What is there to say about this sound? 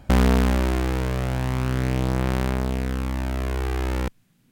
A single note played on a Minibrute synthesizer.